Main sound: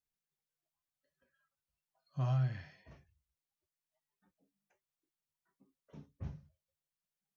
sigh